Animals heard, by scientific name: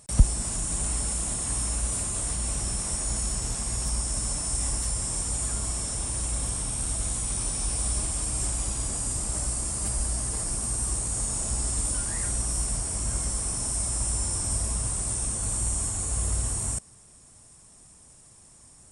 Hadoa texana